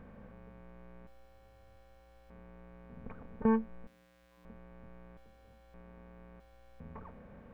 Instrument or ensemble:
electric guitar